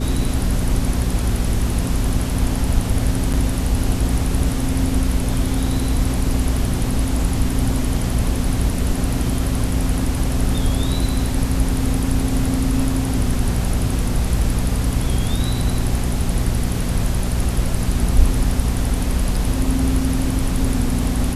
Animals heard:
Eastern Wood-Pewee